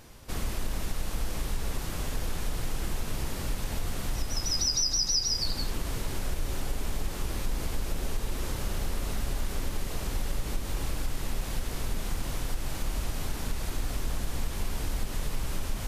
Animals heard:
Yellow-rumped Warbler